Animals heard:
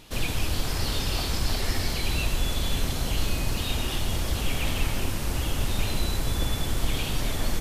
Black-capped Chickadee, Ovenbird, Red-eyed Vireo